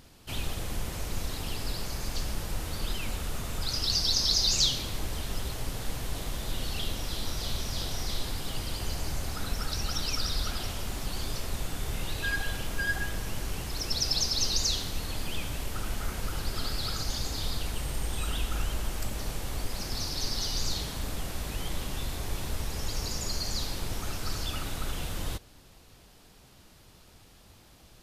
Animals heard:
American Crow, Blackburnian Warbler, Blue Jay, Chestnut-sided Warbler, Eastern Wood pewee, Golden-crowned Kinglet, Mourning Warbler, Ovenbird, Red-eyed Vireo